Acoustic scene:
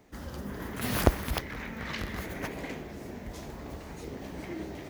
crowded indoor